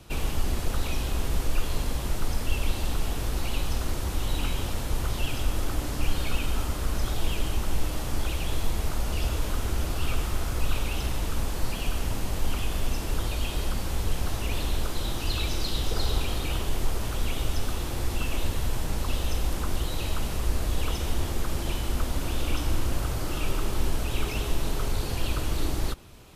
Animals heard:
Ovenbird, Red-eyed Vireo, Unknown Mammal